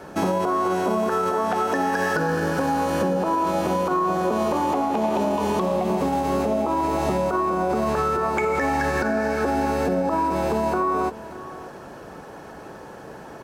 Outer Space loop with an ambient feel.